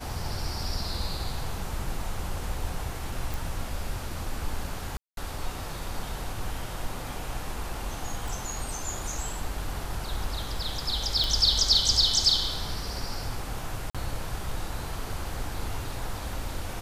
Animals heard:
Blackburnian Warbler, Eastern Wood pewee, Ovenbird, Pine Warbler